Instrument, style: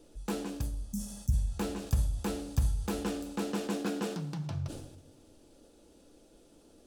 drum kit, rock